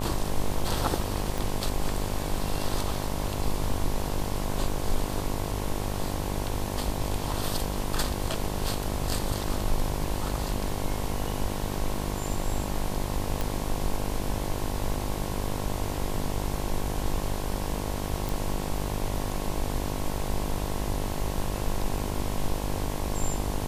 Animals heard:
Brown Creeper, Hermit Thrush